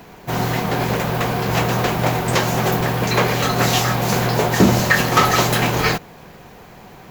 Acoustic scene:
restroom